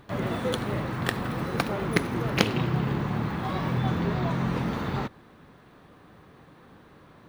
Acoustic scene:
residential area